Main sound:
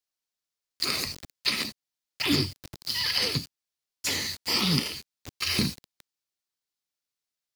sniff